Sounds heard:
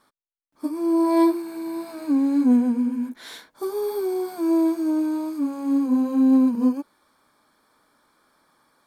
female singing, singing, human voice